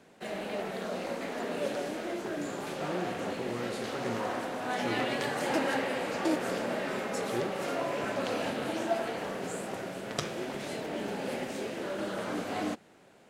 20101023.palacio.carlos.V
voices talking in many languages near Palacio de Carlos Quinto, near the Alhambra of Granada, Spain. Shure WL183 pair into Olympus LS10 recorder